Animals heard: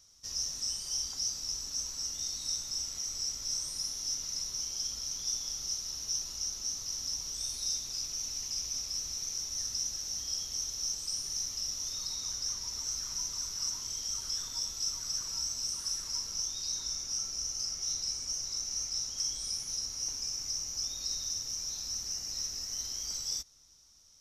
Black-faced Antthrush, Gray Antwren, Piratic Flycatcher, Pygmy Antwren, Thrush-like Wren, unidentified bird